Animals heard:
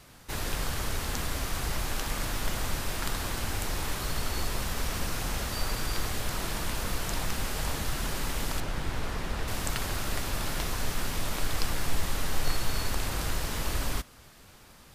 Black-throated Green Warbler